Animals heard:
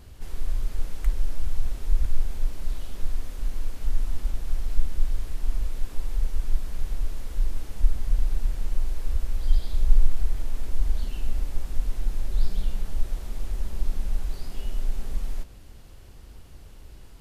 Red-eyed Vireo